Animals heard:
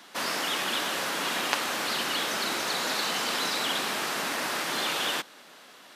Ovenbird, Red-eyed Vireo